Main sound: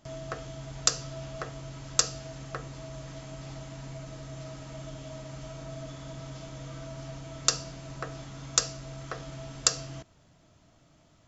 valve